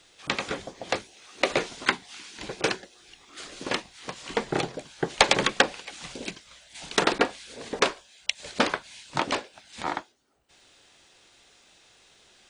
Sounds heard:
wood